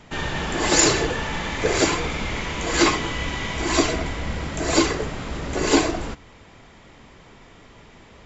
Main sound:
slide rail